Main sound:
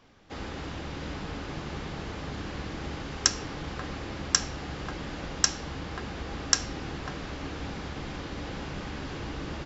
valve